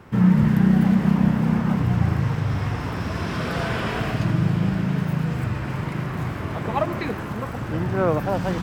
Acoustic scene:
street